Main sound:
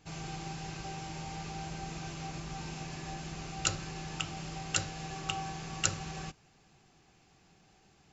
valve